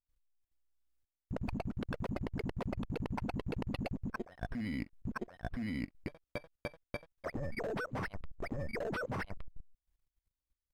Loveing the Glitches
bending, circuit-bent, coleco, core, experimental, glitch, just-plain-mental, murderbreak, rythmic-distortion